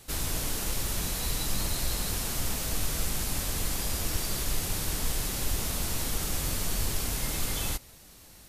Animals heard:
Hermit Thrush, Yellow-rumped Warbler